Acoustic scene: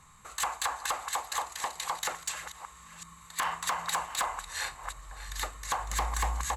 kitchen